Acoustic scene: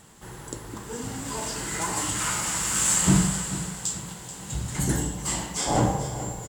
elevator